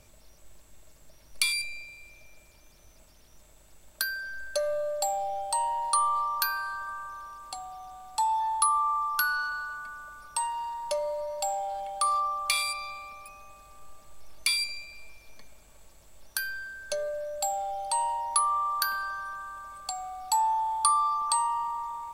An old music box playing a little song.
antique, melody, music, music-box, old, song